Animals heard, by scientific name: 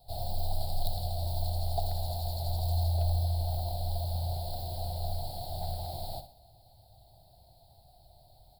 Stenobothrus fischeri